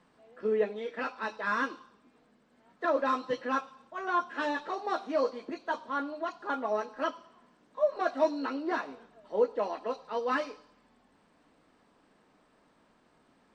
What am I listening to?
chineeplay-mono
one of several Chinese-looking plays that were happening around Bangkok's china town.
They were recorded using a Sony stereo lapel mic on a hacked iRiver H400 running Rockbox.